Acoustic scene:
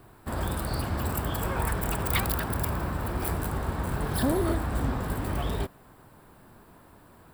park